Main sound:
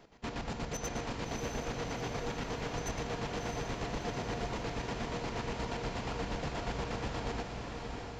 fan